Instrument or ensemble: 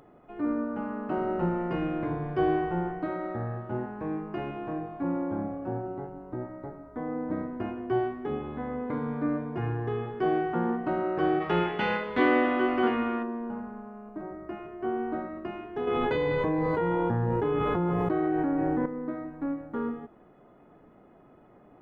solo piano